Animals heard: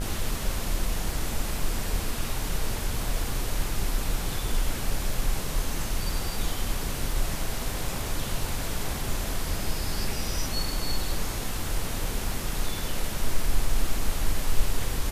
Black-throated Green Warbler, Blue-headed Vireo